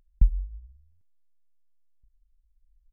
matching with the snare in this pack, they both sound kinda sad, and they belong togheter.
kick, synthetic